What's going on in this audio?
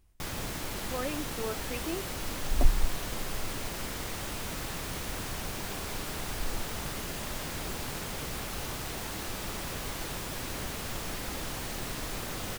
door open close
slightly squeaky door being opened and closed
click, close, closing, clunk, creak, door, doors, handle, open, opening, shut, slam, soft, squeaky, wood, wooden